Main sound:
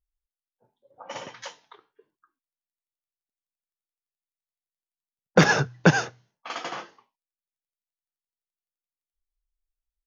cough